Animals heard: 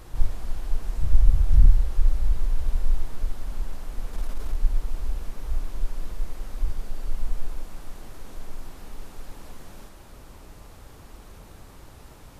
Black-throated Green Warbler